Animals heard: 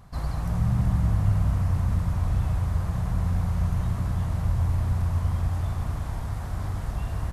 Yellow Warbler